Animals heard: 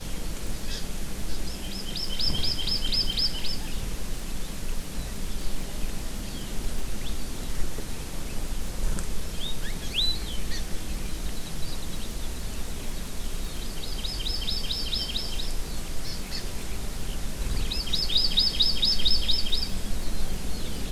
Eurasian Skylark, Hawaii Amakihi, Warbling White-eye